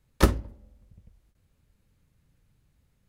closing washing machine 07
The sound of closing the door from a washing machine.